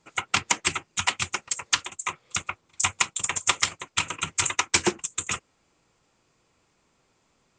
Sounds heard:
keyboard typing